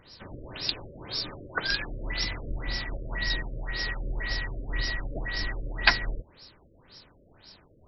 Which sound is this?
reading software off of DVD, hard drive noises, light fan noises, mouse clicks
Inserting, reading, launching a program, and ejecting a DVD-R in a USB disc drive (repackaged "hp DVDRAM GU90N" laptop drive) with the occasional rumble of a 2TB 7200RPM internal hard drive (in an enclosure) and mouse clicks. computer fan may be audible in background. Contains seek noises.
recorded on Blue Yeti in omnidirectional mode and denoised in RX 8 (drive whine re-enhanced though as noise removal made it quieter)
Labels added to audio in FL Studio Edison
cd, cd-r, cdr, cd-rom, cdrom, click, computer, denoised, disc, disc-drive, disk, disk-drive, drive, dvdr, fan, hard-drive, hdd, hp, motor, mouse, mouse-click, vibrating, yeti